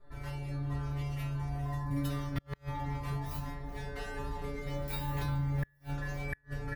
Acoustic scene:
car